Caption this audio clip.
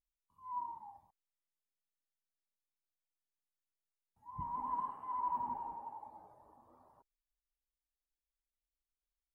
Owl hooting somewhere outside. Sorry if the recording isn't wonderful, just recorded on my phone